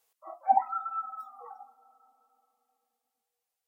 A coyote outside my house in Tucson, Arizona, with noise reduction and reverb applied. Recorded using my computer's internal microphone. There are a couple artifacts from the noise reduction in this one.
animals, arizona, coyote, desert, field-recording, howl, night